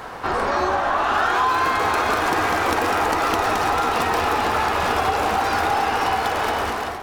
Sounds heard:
crowd, human group actions